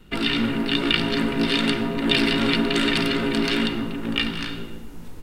A "Wind Wand" from folk instrument company Lark in the Morning (a kind of bullroarer consisting of a kind of mast supporting several large rubber bands which is swung around the head).
air, band, blades, bullroarer, fan, propeller, rotate, rotor, rubber, turbine